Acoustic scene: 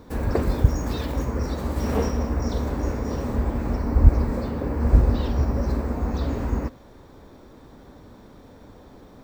residential area